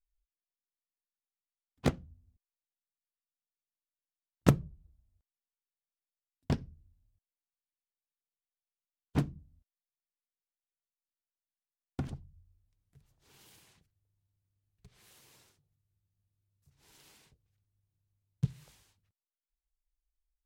phone book drop on table and push
Dropping a phone book on a table and giving it a little push.
Recorded with H5 Zoom with NTG-3 mic.
Please note: No phone books were harmed in the making of the audio (sorry about the trees).
phone, white, push, drag, yellow, pages, book, drop, table